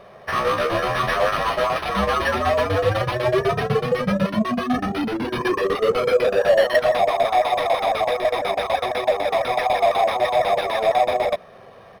take off riff